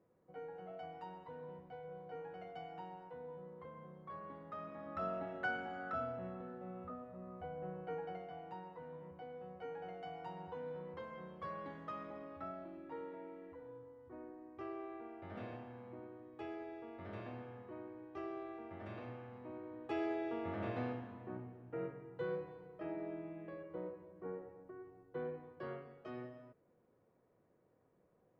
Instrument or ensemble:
solo piano